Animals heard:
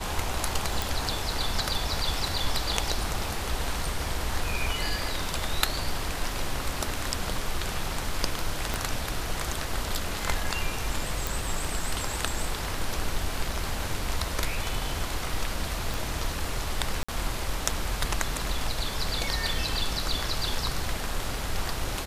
Black-and-white Warbler, Eastern Wood pewee, Ovenbird, Wood Thrush